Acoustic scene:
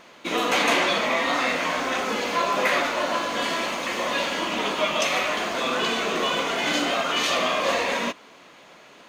cafe